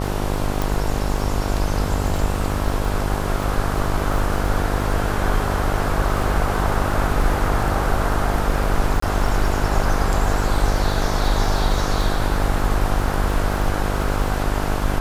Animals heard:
Blackburnian Warbler, Ovenbird